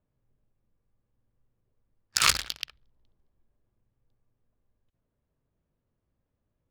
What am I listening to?
Cracking Eggshell fast, sounds like breaking bones.